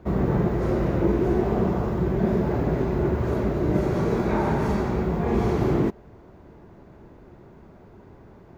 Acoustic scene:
restaurant